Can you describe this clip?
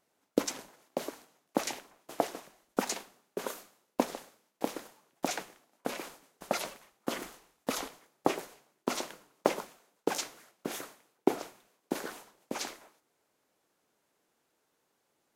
Footsteps In Squeaky Shoes
Footsteps recorded by TASCAM DR-100; edited in Sound Forge.
footstep, squeaky, shoe